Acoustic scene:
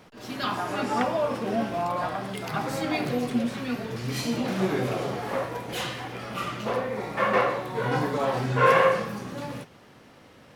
crowded indoor